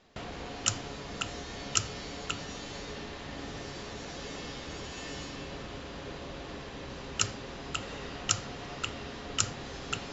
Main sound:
valve